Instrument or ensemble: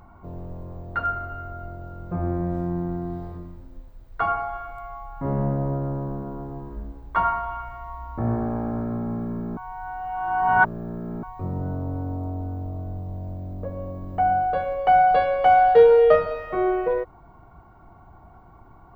solo piano